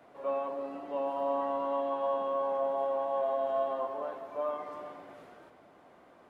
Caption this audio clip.
Mosque Call for Prayer
A recording of a prayer I have done in Sabra Palestenian camp area in Lebanon using a Zoom H4N. Quiet and clear Mosque call with soft background neighberhood with kids and market sounds.
Please use with respect to this religion and any other.
kids, background, city, call-to-prayer, prayer, pray, Palestenian, religion, Camp, Akbar, ambience, Sabra, Lebanon, Mosque, Islam, ambiance, Beirut, Muslim, muezzin, market, Allah, neighbourhood